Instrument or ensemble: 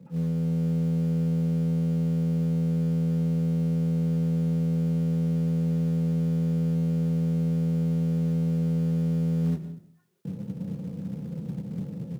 renaissance organ